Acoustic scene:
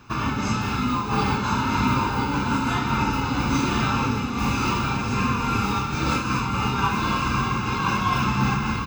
crowded indoor